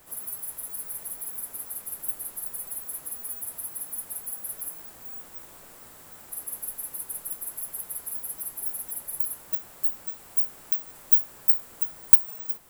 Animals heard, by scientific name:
Tettigonia viridissima